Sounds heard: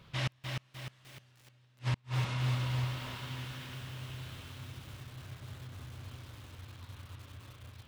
motorcycle, motor vehicle (road), vehicle